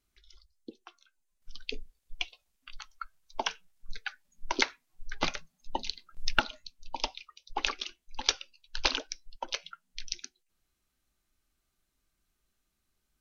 This sound sounds as a jar of pickles being moved around. Hope you find it useful. Glad to contribute with this.
bouncing, pickles